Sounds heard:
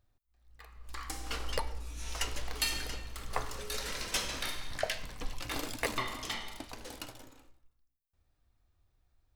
cutlery and silverware, dishes and pots and pans, domestic sounds and home sounds